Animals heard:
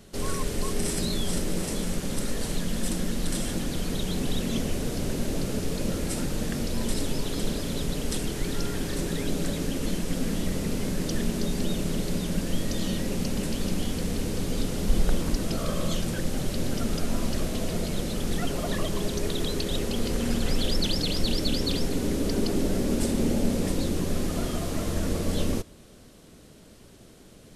Hawaii Amakihi, Warbling White-eye, Wild Turkey